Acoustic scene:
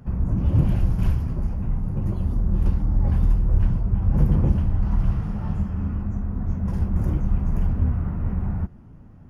bus